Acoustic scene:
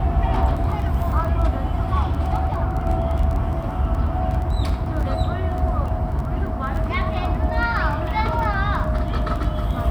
park